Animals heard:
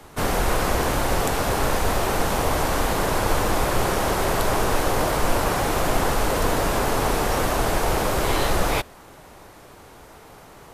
Steller's Jay